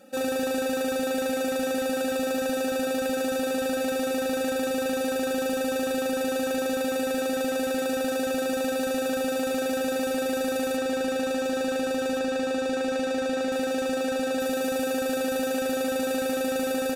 8 Bit Arp
A chiptune lead arp I made with GMS in FL Studio Mobile.
8-bit, Arp, game, analog, chiptune, synthesizer, lead, synth, retro